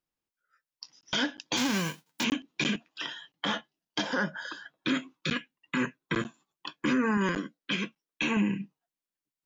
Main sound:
throat clearing